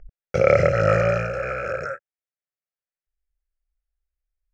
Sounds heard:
burping and eructation